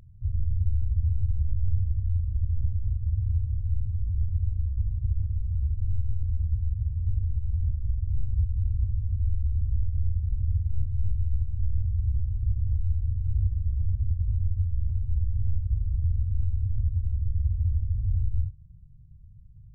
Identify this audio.
The Paranormal Activity Sound
A recreation of the famous Paranormal Activity Sound. Created by slowing down brownian noise and applying extensive equalization. The sound is loopable and matches the frequency spectrum as the one in the first movie.
Ghost, Spirit, Activity, Brownian, Suspense, Paranormal, Drone, Loop, Horror, Bass, Scary, Ambient